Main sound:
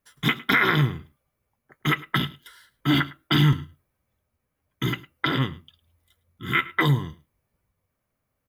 throat clearing